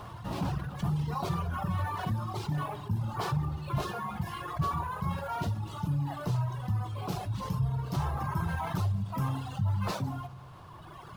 Walking out through the Atchison Farmer's Market back to the van to go home. A bit of people talking and greeting each other, some chatter between me and the bus driver about a meat and eggs seller with rather high prices, as we walk back. Atchison Jazz Express is playing as it's National Farmer's Market week, they don't always have live music, it's usually a dj. Recorded with IPhone SE2020 internal mic, then edited with Goldwave on my PC. Toward the end you hear the generator for the Thai food truck from Leavenworth as we walk by it.
breathing, Atchison, people, jazz, music, brass-band, band, talking, feet, food-truck, footsteps, human, field-recording, summer, walking, ambience, talk, voices, rural, farmers-market, generator, small-town